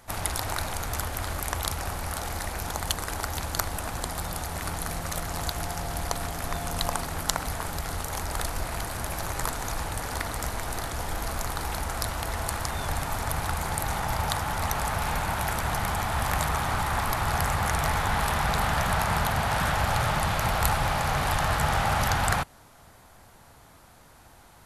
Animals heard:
Blue Jay